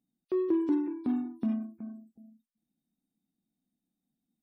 game over
completed, game, level, over